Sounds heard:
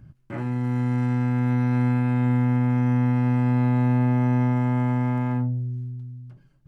bowed string instrument, musical instrument, music